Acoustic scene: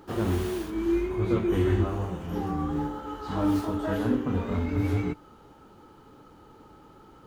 crowded indoor